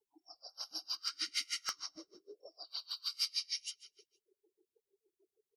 efecto vocal creado en el closet
closet, efecto, vocal